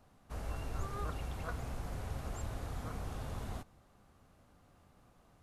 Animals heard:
Canada Goose